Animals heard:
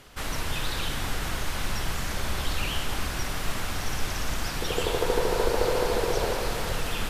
Northern Parula, Pileated Woodpecker, Red-eyed Vireo